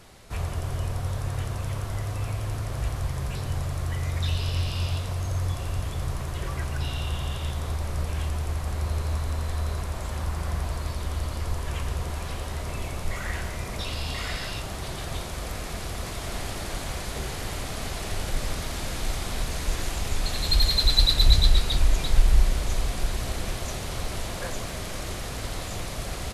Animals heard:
Red-bellied Woodpecker, Red-winged Blackbird, unidentified bird